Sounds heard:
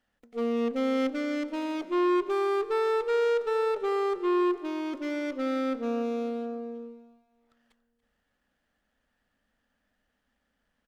wind instrument and woodwind instrument, musical instrument, music